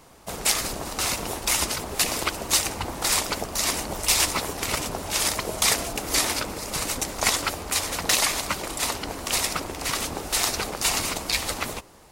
Raw audio of footsteps through dry crunching leaves down a footpath.
An example of how you might credit is by putting this in the description/credits: